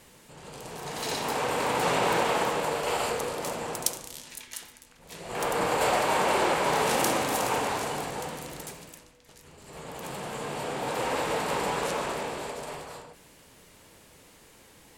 metal shop hoist chains thick rattle pull on track back and forth
chains, hoist, metal, pull, rattle, shop, thick, track